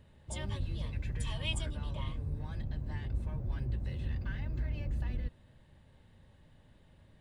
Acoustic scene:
car